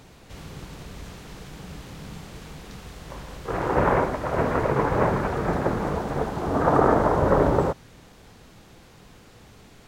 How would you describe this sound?
donder37tm42
Part of the thunderstorm that passed Amsterdam in the morning of the 9Th of July 2007. Recorded with an Edirol-cs15 mic. on my balcony plugged into an Edirol R09.
thunderstorm, rain, field-recording, thunderclap, streetnoise, nature, thunder